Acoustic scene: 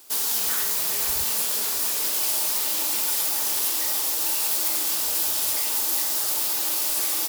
restroom